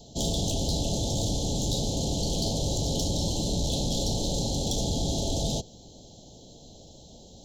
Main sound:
pump